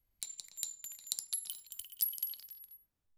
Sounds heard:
chink and clink, glass